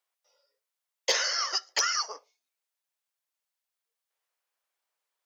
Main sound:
cough